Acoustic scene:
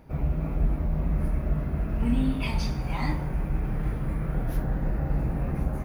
elevator